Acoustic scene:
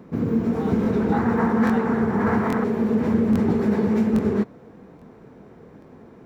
subway